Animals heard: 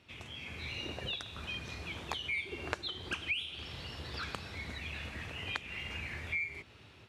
Hawaii Amakihi, Iiwi, Red-billed Leiothrix